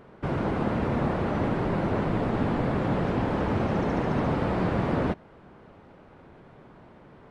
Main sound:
waves